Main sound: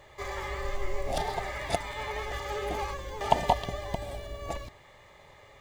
mosquito